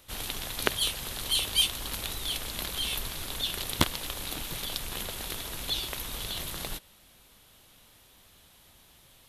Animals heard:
Hawaii Amakihi